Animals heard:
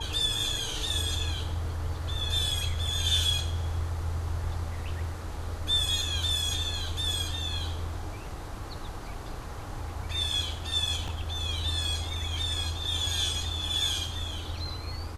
Blue Jay